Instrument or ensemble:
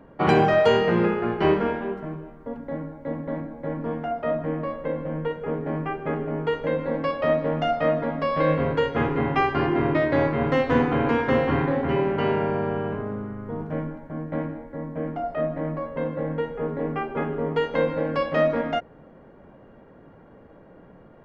solo piano